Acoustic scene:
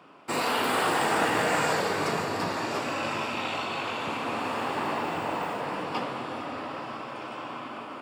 street